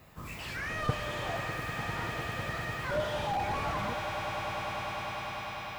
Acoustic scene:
park